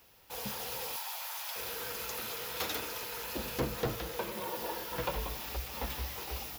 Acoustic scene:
kitchen